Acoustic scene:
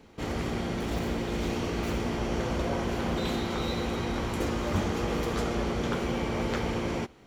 subway station